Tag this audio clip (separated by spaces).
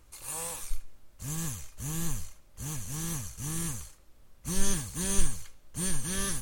Percussion Cooking Kitchen Home Indoors Foley Household House